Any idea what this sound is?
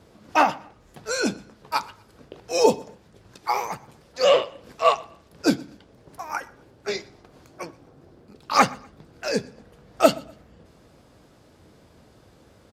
man being hit ouch painful yelling beatdown 2
pain, beatdown